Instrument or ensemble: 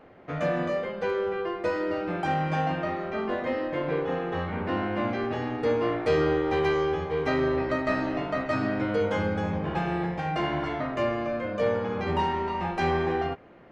solo piano